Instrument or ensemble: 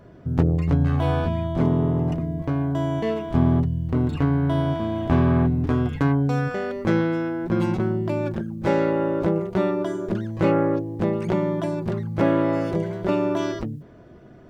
acoustic guitar